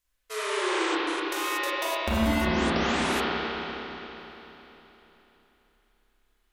Little soundeffect which reminds of old videogame sounds.
8bit, arcade, frequency, game, machine, robot, shift, synthesizer